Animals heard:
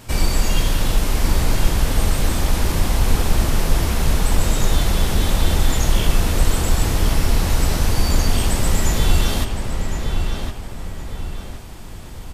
Black-capped Chickadee, Black-throated Green Warbler, Hermit Thrush